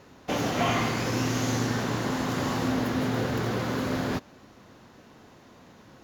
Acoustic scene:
subway station